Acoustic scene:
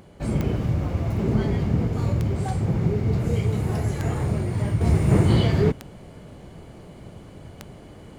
subway